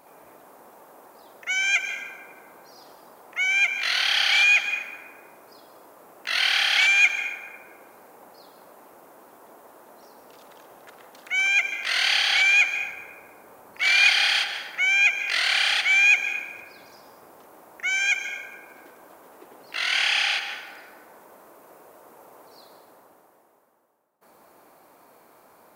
Clark's Nutcrackers 02
Some Clark's Nutcrackers socializing in a tree on the side of a mountain at approximately 7500 feet.
Recorded with a Sennheiser 8060 into a modified Marantz PMD661.
field-recording, clarks-nutcracker, nature, geotagged, outside, bird-call, birds